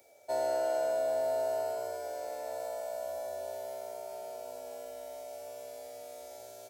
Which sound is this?
Stretched Metal Rub 7
A time-stretched sample of a nickel shower grate resonating by being rubbed with a wet finger. Originally recorded with a Zoom H2 using the internal mics.
metal, time-stretched, processed, nickel, resonance